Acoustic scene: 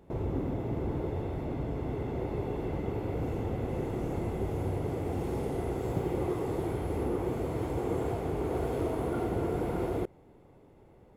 subway